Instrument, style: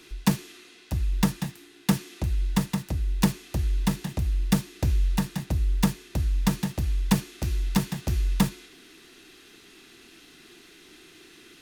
drum kit, rock